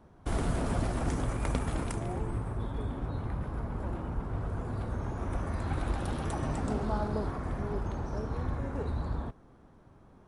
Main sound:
siren